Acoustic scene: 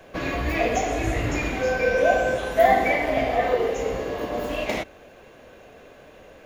subway station